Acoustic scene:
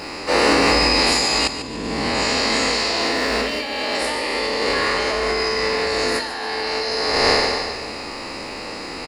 subway station